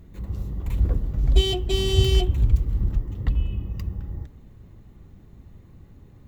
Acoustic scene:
car